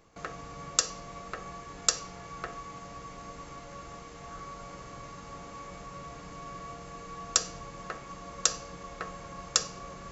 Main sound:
valve